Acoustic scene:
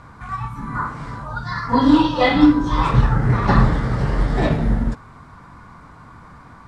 elevator